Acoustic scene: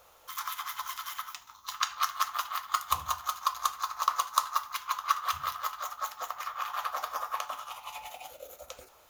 restroom